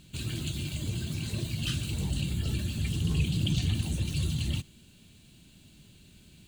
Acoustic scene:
park